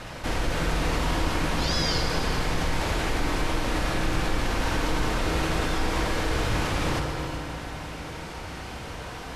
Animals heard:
Hawaii Amakihi